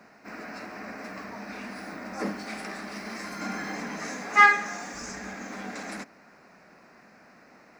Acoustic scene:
bus